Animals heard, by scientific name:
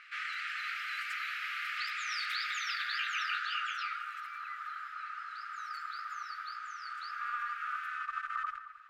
Poecilimon nobilis